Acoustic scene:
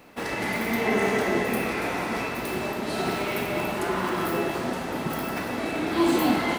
subway station